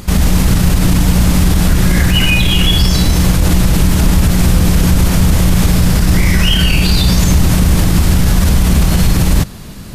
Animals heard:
Black-throated Green Warbler, Swainson's Thrush